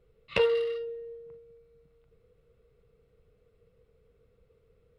Tones from a small electric kalimba (thumb-piano) played with healthy distortion through a miniature amplifier.
tines, bloop, thumb-piano, bleep